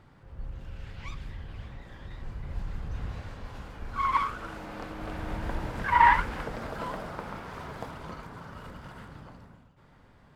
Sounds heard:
car, motor vehicle (road), vehicle